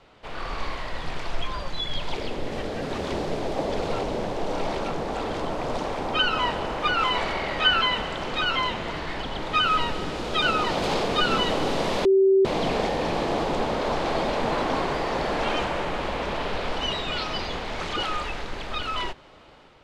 Enjoy
Thank you.
424386
417876
Nature » Birds and ambience by tryl
32930
353416
on the beach » Seagull on beach by squashy555
425878
426020
atmosphere, field-recording, ocean, ambiance, background, seagulls, splash, sea, Beach, surf, birds, waves, water